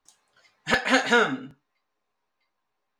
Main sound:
throat clearing